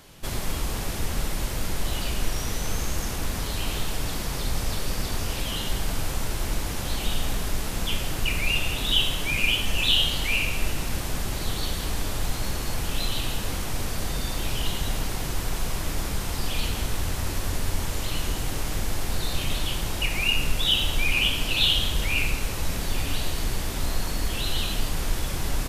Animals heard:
Black-throated Green Warbler, Eastern Wood pewee, Ovenbird, Red-eyed Vireo, Scarlet Tanager